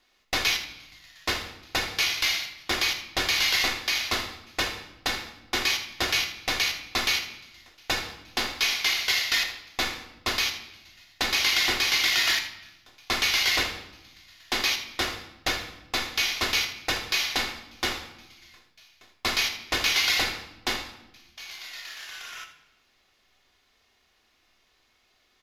While fooling around with the Beat Repeat plugin in Ableton one day, I noticed it would do this cool rhythmic decrescendo whenever I would hit "Repeat".
But not when I would export! So I just kept messing around with a simple hi-hat loop with Audacity running in the background.
I've cut down and sampled this recording many times, think it's time I let it go to see what the Internet can do with it ;)